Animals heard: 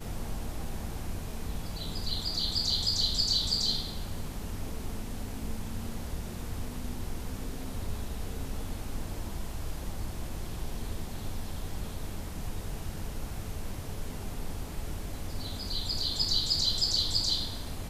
Ovenbird